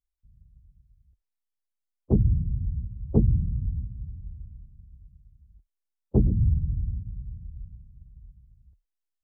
Synthesized sound of distant explosions.